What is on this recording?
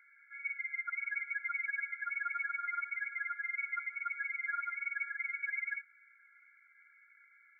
This sound was meant to represent lots of blips on the screen. But it sounded too "sciency" so it was unused.